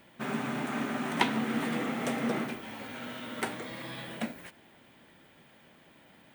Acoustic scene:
kitchen